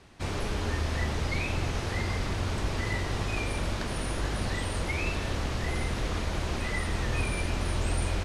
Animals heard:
Chestnut-capped Brushfinch, Yellow-backed Oriole